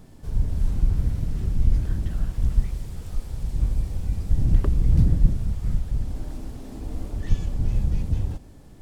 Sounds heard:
camera, mechanisms